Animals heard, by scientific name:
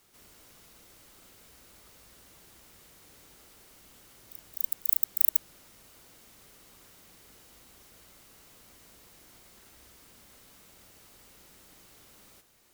Barbitistes yersini